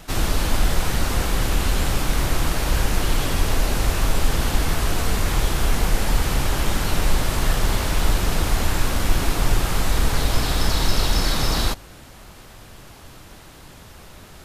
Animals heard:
Ovenbird